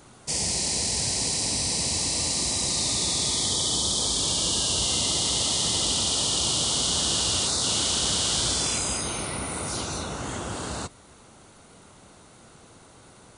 the sample is created out of an image from a place in vienna
image, Thalamus-Lab, synthesized, processed